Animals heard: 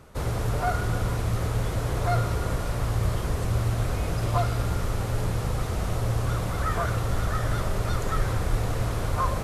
American Crow, Canada Goose, Red-winged Blackbird